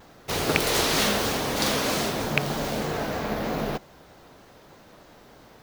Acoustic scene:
elevator